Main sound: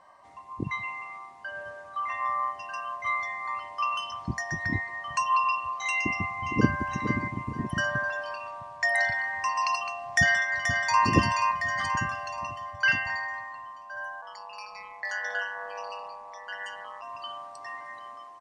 bell